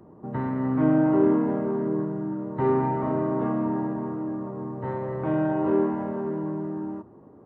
s piano loop 1
My record-tapeish Casio synth’s piano one more time! And it loops perfectly.
piano, calm, loop, tape, phrase, reverb